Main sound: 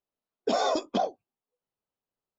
cough